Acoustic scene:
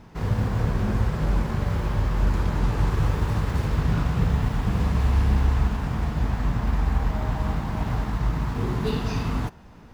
elevator